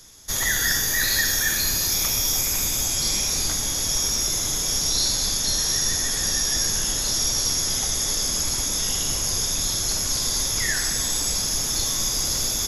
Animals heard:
Buff-throated Woodcreeper, Collared Forest-Falcon, unidentified bird